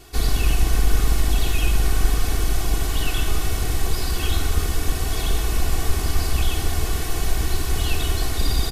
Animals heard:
Red-eyed Vireo, Song Sparrow